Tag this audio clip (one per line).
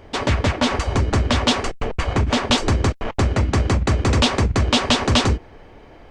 ambient
nes
snes